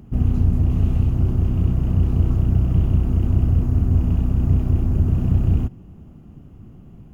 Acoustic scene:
bus